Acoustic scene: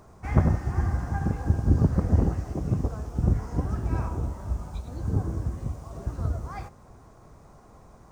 park